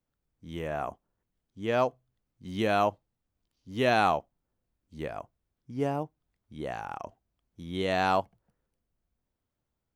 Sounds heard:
male speech and man speaking, speech, human voice